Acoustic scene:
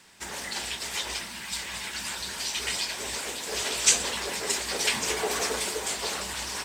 restroom